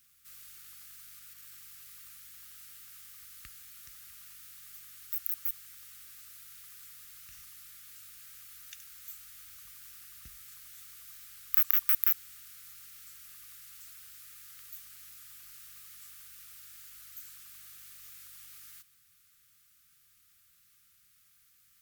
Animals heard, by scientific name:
Poecilimon propinquus